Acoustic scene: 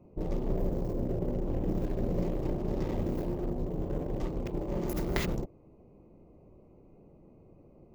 elevator